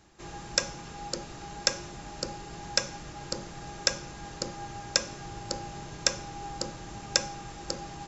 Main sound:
valve